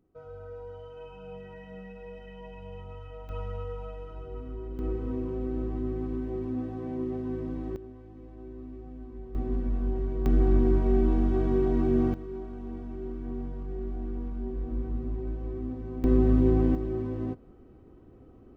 Calm synth music
ambience, atmosphere, Calm, cinematic, electro, electronic, movie, music, sci-fi, synth